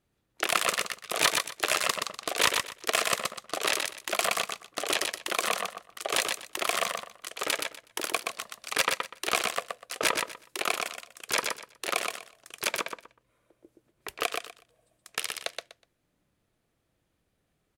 Mysound-IDES-FR-plastic bottle1
Deep breathing in and out
plastic, IDES, school, paris